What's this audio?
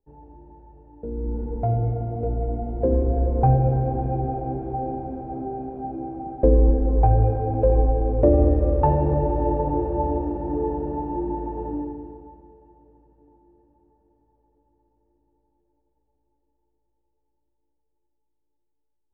Thank you for listening.
My recording studio is basically a computer with a controller keyboard and a MK3 Micro. All sounds and instruments are created with Virtual Studio Technology (VST) plugins. I do my best to master the recordings I upload, but some of the older recordings lack mastering.
Sound library: Native Instruments KOMPLETE 13 ULTIMATE Collector’s Edition. U-He Diva.
Sequencer: Native Instruments Maschine or Waveform.
Mastering: iZotope plugin.
This results in a high-pitched squeaking sound in the audio.